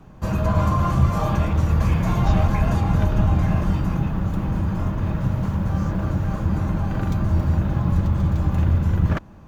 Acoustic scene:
car